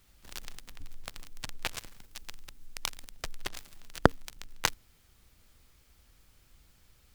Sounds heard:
crackle